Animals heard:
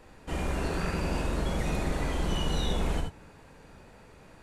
Apapane, Iiwi